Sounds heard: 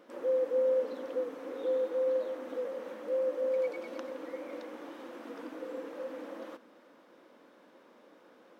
bird, wild animals, animal